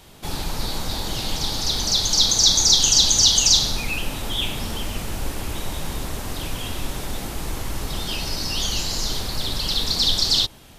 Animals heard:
Chestnut-sided Warbler, Ovenbird, Red-eyed Vireo, Scarlet Tanager